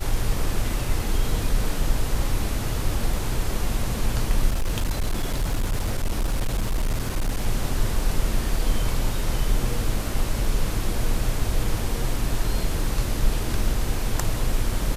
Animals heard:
Hermit Thrush